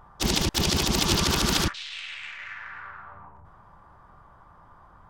IDM Click 2
Glitch Clicks..... No?
glitch, 999-bpm, melody, cinema, soundscape, idm